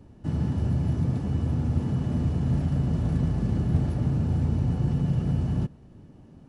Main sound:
airplane